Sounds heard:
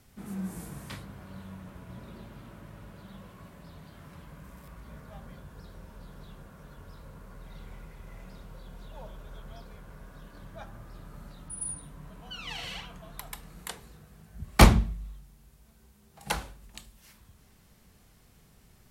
door open close, window open close